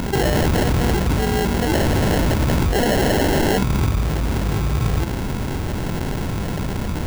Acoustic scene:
residential area